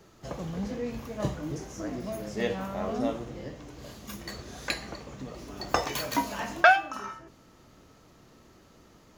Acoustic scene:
crowded indoor